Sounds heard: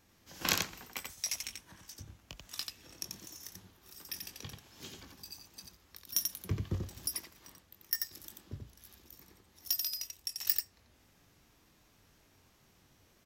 keychain